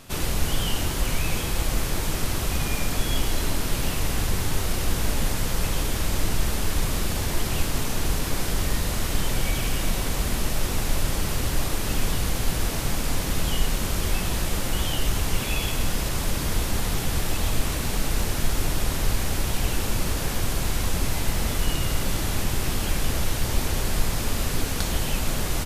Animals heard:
American Robin, Hermit Thrush, Red-eyed Vireo